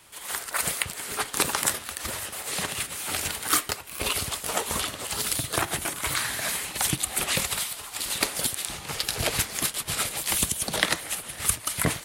Unpack the gift box
karton, box, packet, geschenk, wrap, cardboard, gift, pappe, rustle, wrapping-paper, carton, case, papier, open, paper, unpack